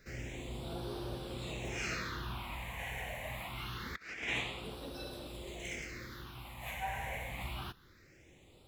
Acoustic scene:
restaurant